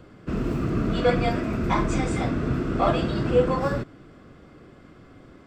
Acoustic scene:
subway